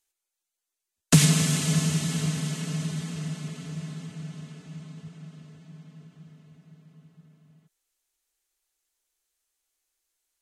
SNARE (House)
This is a snare I made using a preset snare from FL Studio, modified, mixed and mastered on my own.
snare, big, dubstep, house, room